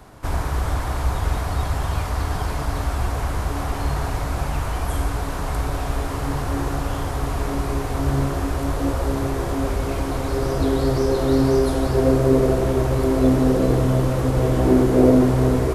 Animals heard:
Common Yellowthroat